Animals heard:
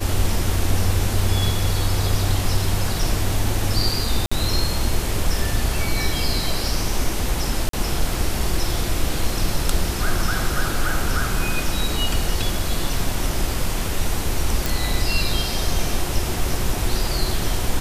American Crow, Black-throated Blue Warbler, Eastern Wood pewee, Hermit Thrush, Ovenbird